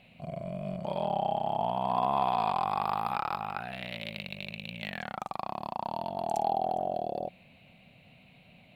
Growly 8b 120bpm
growly gnarly loop